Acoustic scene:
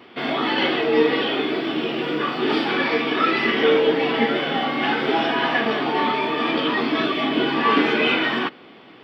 park